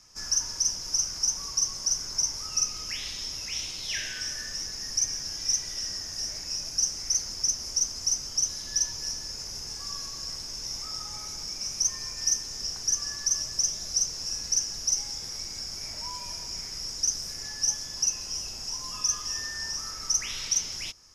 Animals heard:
Black-capped Becard, Black-faced Antthrush, Bright-rumped Attila, Dusky-capped Greenlet, Gray Antbird, Screaming Piha, Thrush-like Wren, unidentified bird